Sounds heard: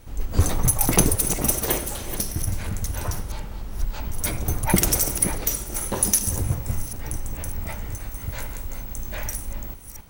dog, domestic animals and pets, animal